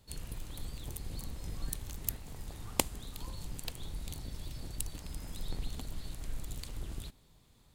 bonfire in garden
I recorded a bonfire in my garden, one quiet evening. In the background there's a lot of birdsong and maybe a little noise from the kitchen, inside the house if you listen carefully. At some point there's a dog laying down beside me, but it's hard to hear.
This was recorded with a Sony HI-MD walkman MZ-NH1 minidisc recorder and a pair of binaural microphones. Edited in Audacity 1.3.9
binaural, birds, bonfire, burning, fire, garden